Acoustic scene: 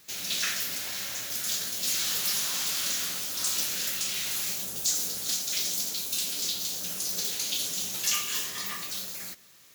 restroom